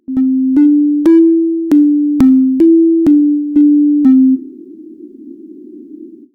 "Au Clair de la Lune"